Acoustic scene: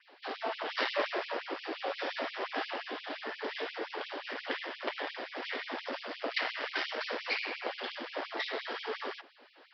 subway station